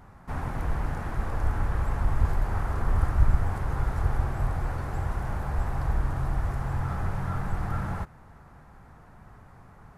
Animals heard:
American Crow